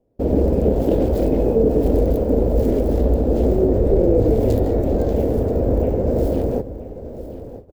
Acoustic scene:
residential area